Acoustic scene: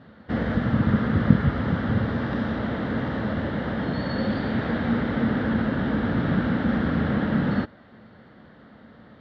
street